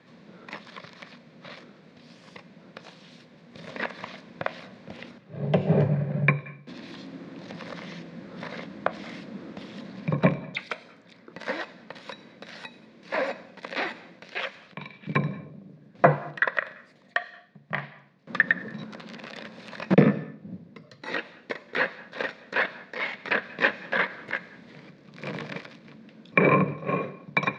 PBJ Morphagene Reel
Created and formatted for use in the Make Noise Morphagene by Walker Farrell